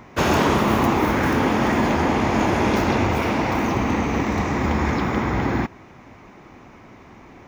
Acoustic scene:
street